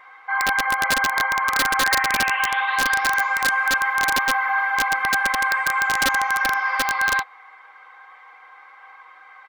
Playing my keyboard, slow notes. Used it for background for narration of a video about the universe.